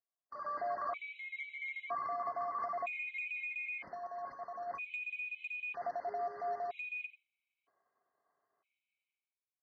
Unidentified signal. maybe several automatic morse stations (any radio operator in the room?)
electronic, radio, morse, shortwave, dxing